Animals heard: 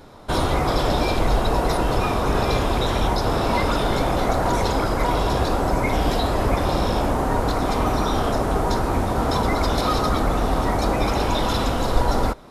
Canada Goose, Red-winged Blackbird